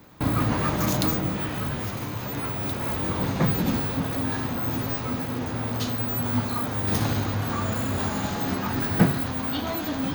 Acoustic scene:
bus